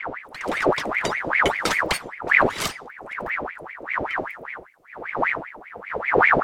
Dishes clanging and banging
dishes, bang, clang